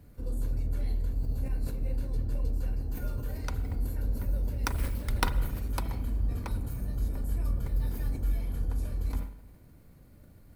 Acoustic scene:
car